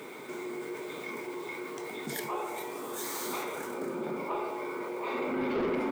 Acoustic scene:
subway